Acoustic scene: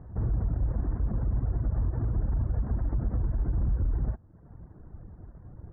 car